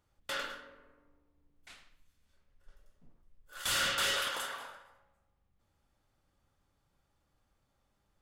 Industrial Metal Runner Drop
Stereo
I captured it during my time at a lumber yard.
Zoom H4N built in microphone.
engine, machine, metalic, factory, operation, mechanical, start, industrial, Power, machinery, sounds, workshop